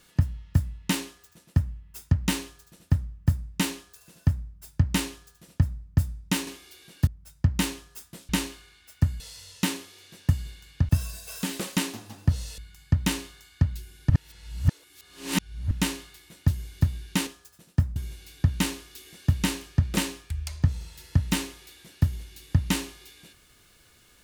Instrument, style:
drum kit, rock